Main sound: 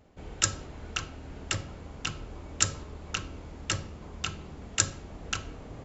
valve